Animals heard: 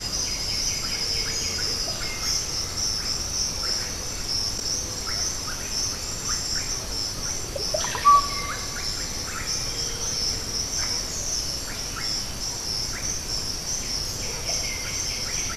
Great Antshrike, Russet-backed Oropendola, Undulated Tinamou, White-winged Becard, unidentified bird